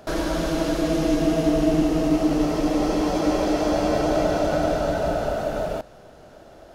STECZYCKI Ronan 2016 2017 scream
I took a really short extract of someone laughing, add a paulstretch effect to it and lower the high-pitched part of it. I’ve added a reverberation effect and extended the lenght of it. I’ve added a fade-out effect to make it seems like some far away scream in a cave that’s echoing to finally vanish.
Typologie : V
Morphologie : son seul complexe
Timbre harmonique : terne
Allure : non
Grain : lisse
Dynamique : abrupte mais graduelle
Profil mélodique : glissantes
echo, scream, roar, monster, cave